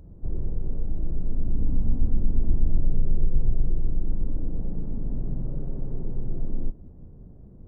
An ambient sound from the Sokobanned project.
tangostudio, sound, tango, zynaddsubfx, ladspa, studio, jack-rack, linux, ambient